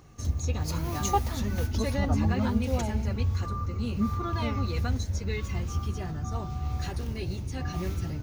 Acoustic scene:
car